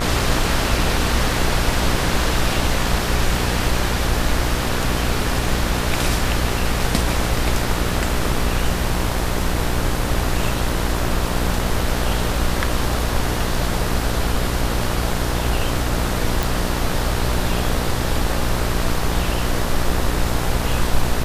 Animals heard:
Red-eyed Vireo